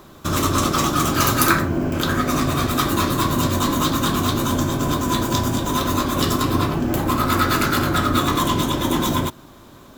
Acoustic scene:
restroom